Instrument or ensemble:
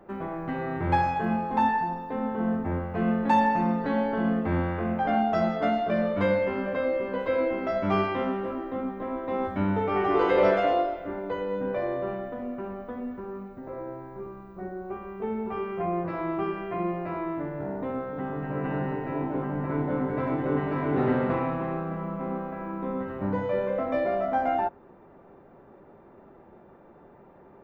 solo piano